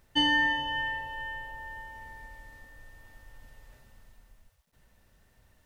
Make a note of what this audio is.
multisample pack of a collection piano toy from the 50's (MICHELSONNE)
piano, toy, michelsonne, collection